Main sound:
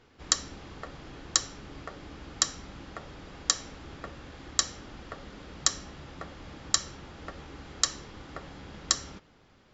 valve